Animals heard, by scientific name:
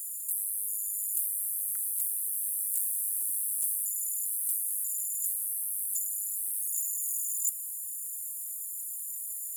Neoconocephalus triops